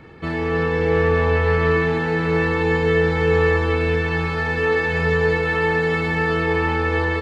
Suspense Strings (Cinematic)
I created this track in GarageBand using cinematic strings (Violins).
The strings build up to some kind of reveal/climax. 18 seconds in length. Thanks.
Bulent Ozdemir